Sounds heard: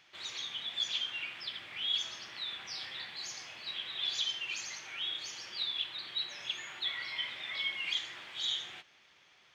bird vocalization and bird call and bird song, bird, wild animals, animal